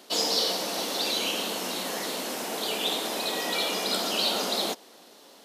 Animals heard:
Ovenbird, Red-eyed Vireo, Wood Thrush